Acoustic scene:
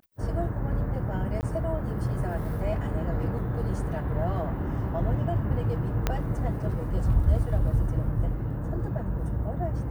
car